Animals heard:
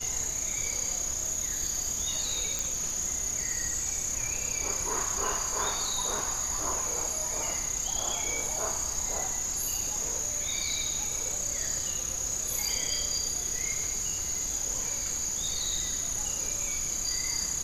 Amazonian Motmot, Hauxwell's Thrush, Long-winged Antwren, Piratic Flycatcher, Spix's Guan